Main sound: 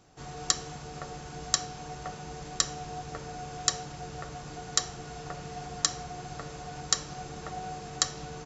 valve